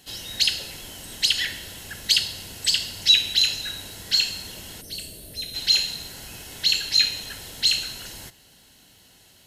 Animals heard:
American Robin